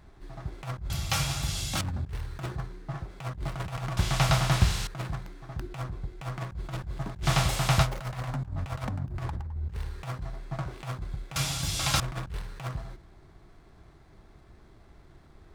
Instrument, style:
drum kit, afrobeat